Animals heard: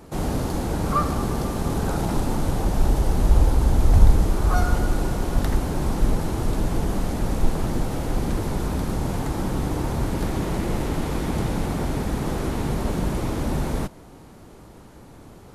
Canada Goose